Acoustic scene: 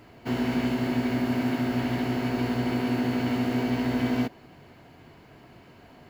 kitchen